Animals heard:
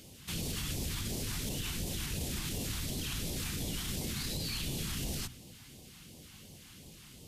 Eastern Wood pewee, Red-eyed Vireo